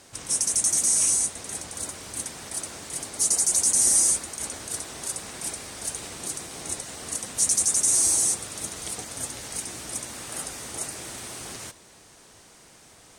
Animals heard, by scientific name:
Pauropsalta mneme